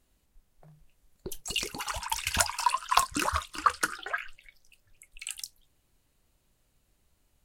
2. Pouring water into a glass
Normal water being poured into a glass